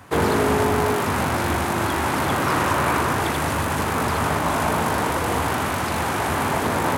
High voltage pylon - Rome
Recording carried out under a high-voltage pylon, just nearby via Pontina. Above all sound predominates noise generated by the strong electromagnetic fields, audible even to dozens of feet away and along the path of the suspended cables.
Recorded with Zoom-H4n
Registrazione effettuata sotto un traliccio dell’alta tensione a lato della via Pontina. Sopra tutti i suoni predomina il rumore generato dai forti campi elettromagnetici, udibile anche a decine di metri di distanza e lungo il percorso sospeso dei cavi.
Registrato con Zoom-H4n
magnetic, buzz, soundscape, field-recording, drone, electricity, hum